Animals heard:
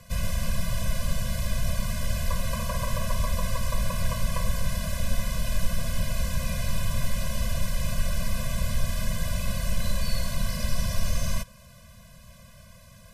Black-throated Blue Warbler, Yellow-bellied Sapsucker